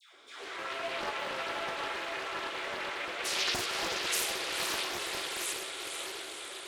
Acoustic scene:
subway